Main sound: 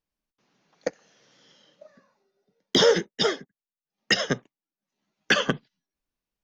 cough